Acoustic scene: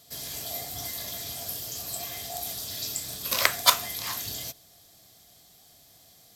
kitchen